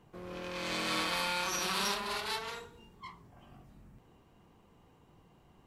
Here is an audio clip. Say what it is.
Metal Door Creaking Closing
Metal door in the kitchen of my house
creak, creaking, creaking-door, door, door-creaking, metal-door, old-metal-door